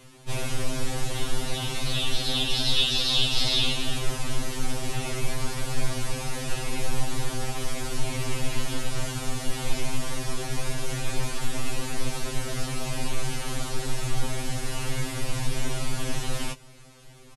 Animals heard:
Ovenbird, Red-eyed Vireo